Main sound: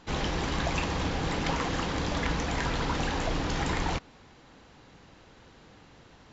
pump